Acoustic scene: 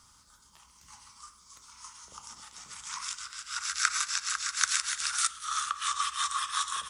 restroom